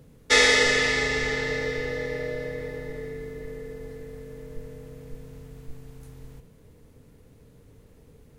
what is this
Individual percussive hits recorded live from my Tama Drum Kit